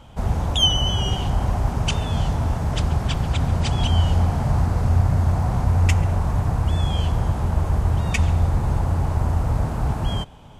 birds traffic
Traffic in the background while recording birds during early morning walk through a nature trail with the Olympus DS-40/Sony Mic.
animal, bird, birdsong, field-recording, song, traffic